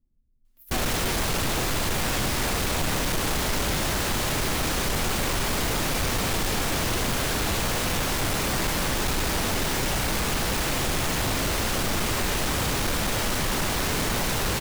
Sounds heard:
female speech and woman speaking, speech, human voice